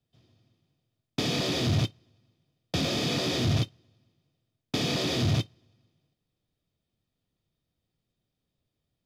135 Grunge low gut 03
bit, blazin, crushed, distort, gritar, guitar, synth, variety